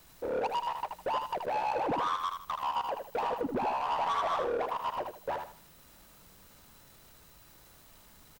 Nord Bass 2
Nord Lead 2 as requested. Basslines are Dirty and Clean and So are the Low Tone rhythms.
acid, synthesizer, ambient, glitch, idm, rythm, bassline, backdrop, soundscape, melody, nord, electro, background